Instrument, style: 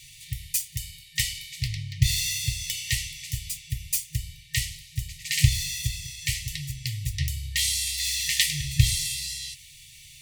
drum kit, pop